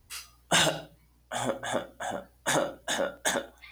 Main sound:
cough